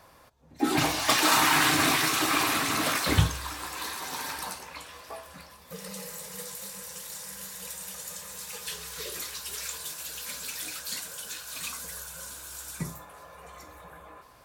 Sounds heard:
running water, toilet flushing